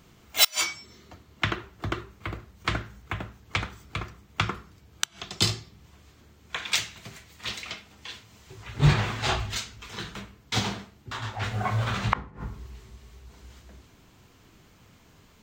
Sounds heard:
cutlery dishes, wardrobe drawer open close